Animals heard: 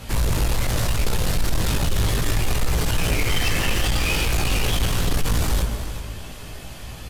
Red-eyed Vireo, Rose-breasted Grosbeak, Wood Thrush